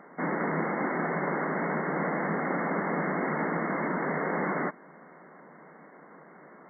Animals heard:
Common Raven